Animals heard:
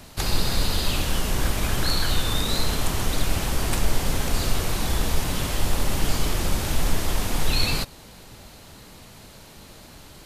American Robin, Eastern Wood pewee, Pine Warbler